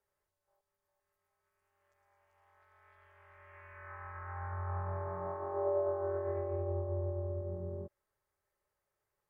This is an impression of fire. It is created with the Clavia Nord Micro Modular and processed with a Boss SE-50. 'Fire' contains mainly in-harmonic
elements. For this purpose FM-synthesis is used, which represents it's
destructiveness. Is has elements of earth and wind, since both are
needed for 'Fire' to exist. The result is that 'Fire' flares up and fades away.
ambient, competition, elements, fire, impression, soundscape, synthesizer